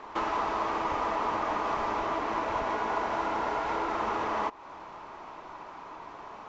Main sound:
fan